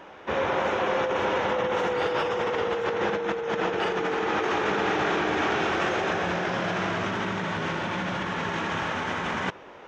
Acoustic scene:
subway station